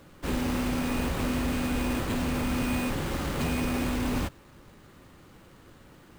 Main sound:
slide rail